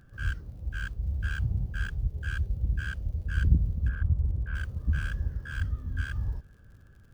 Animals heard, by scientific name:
Neocurtilla hexadactyla